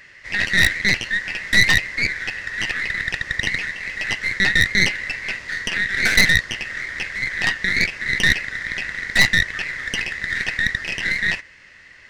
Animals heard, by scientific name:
Boana bischoffi, Boana leptolineata, Sphaenorhynchus surdus